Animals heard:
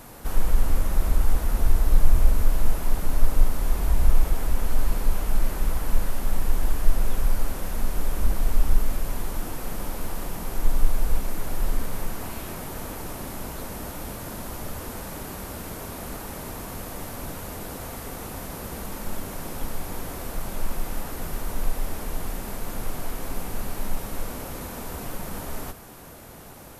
Clark's Nutcracker, Gray-crowned Rosy-Finch, Rock Wren